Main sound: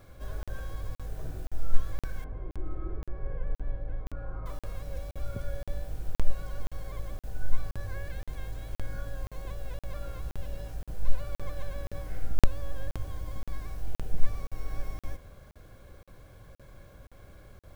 mosquito